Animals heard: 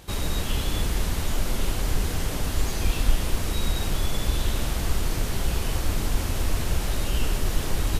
Black-capped Chickadee, Downy Woodpecker